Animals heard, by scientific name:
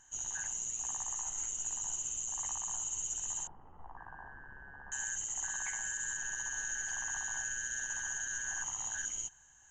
Phyllomedusa sauvagii, Pithecopus azureus